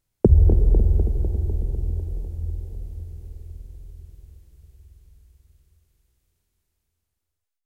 A deep hit with echo, perfect for trailer, drama or suspense. A classic. Commonnly used in blockbuster, made with vst.